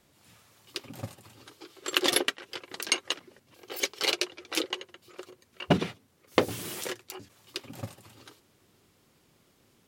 made by Natalia Belyaeva Sapere Aude -taking sword from ritter knight